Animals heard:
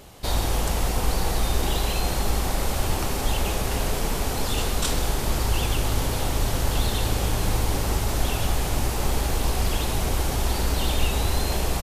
Eastern Wood pewee, Ovenbird, Red-eyed Vireo